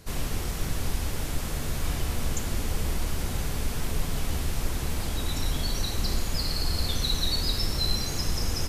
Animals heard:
Winter Wren